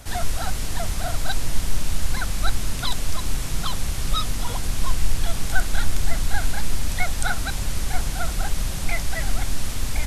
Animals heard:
Hawaiian Petrel